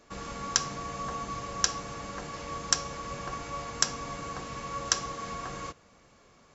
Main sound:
valve